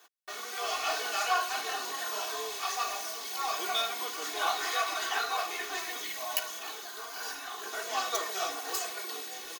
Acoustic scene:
crowded indoor